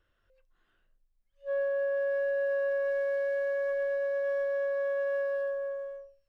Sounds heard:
wind instrument and woodwind instrument, musical instrument, music